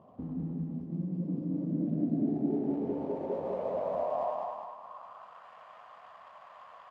scary!I used my laptop's recorder.